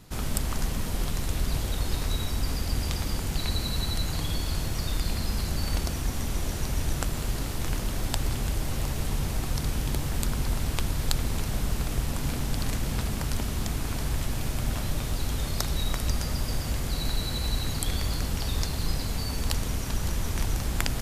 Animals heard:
Winter Wren